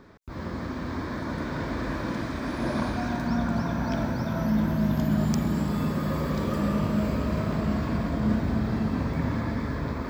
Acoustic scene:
residential area